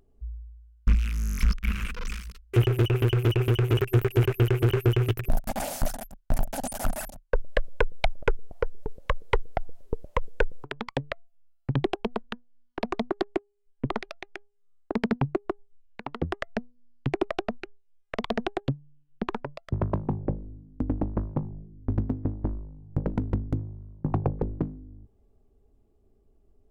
Morphagene reel made with Serge modular synthesizer modules.
morphagene, mgreel, modular-synth